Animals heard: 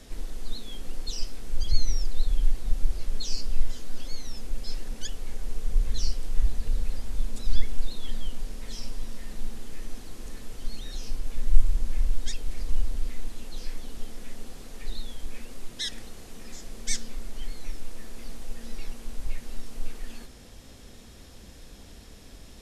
Erckel's Francolin, Hawaii Amakihi